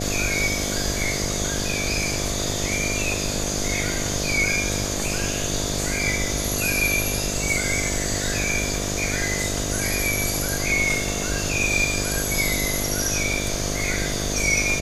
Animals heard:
Amazonian Barred-Woodcreeper, Amazonian Motmot, Dull-capped Attila, White-necked Thrush